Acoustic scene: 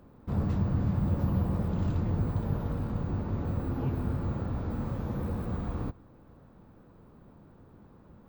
bus